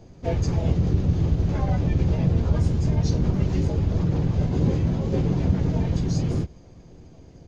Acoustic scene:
subway